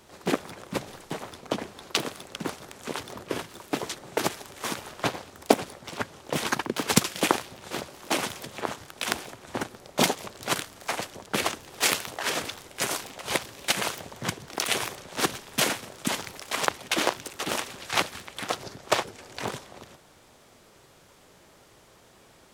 walking fast inside a forest